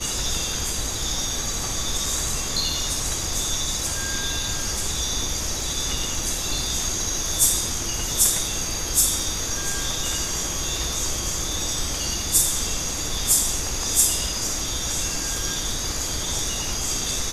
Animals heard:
Amazonian Pygmy-Owl, Bartlett's Tinamou